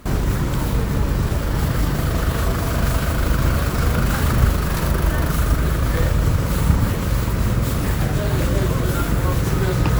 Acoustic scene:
residential area